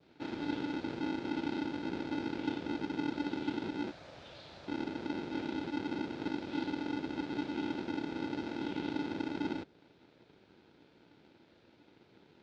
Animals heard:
Red-eyed Vireo